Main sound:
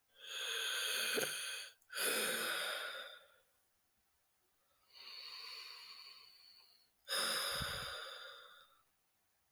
sigh